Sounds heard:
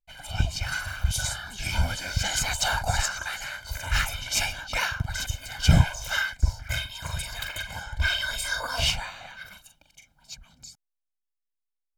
whispering, human voice